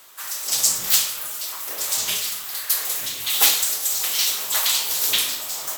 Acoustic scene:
restroom